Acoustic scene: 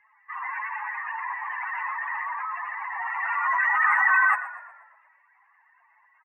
street